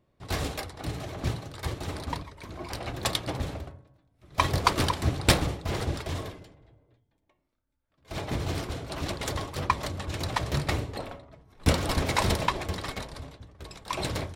metal rollcage rattle 4 heavy
Foley SFX produced by my me and the other members of my foley class for the jungle car chase segment of the fourth Indiana Jones film.
heavy, metal, rattle, rollcage